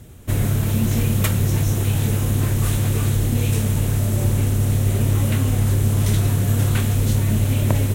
Dutch supermarket
A walk through a dutch supermaket with my Sennheiser Ambeo headset. Halfway the file I'm waiting at the cash desk and recorded some dutch chitchat.